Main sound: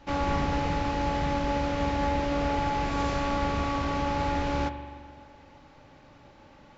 fan